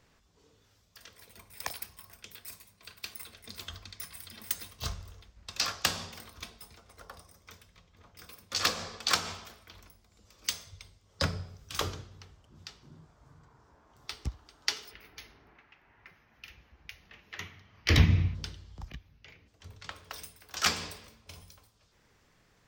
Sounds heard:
door open close, keychain